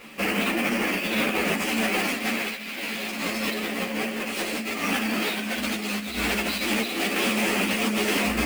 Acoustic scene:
park